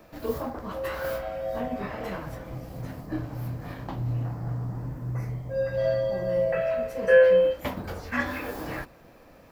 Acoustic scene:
elevator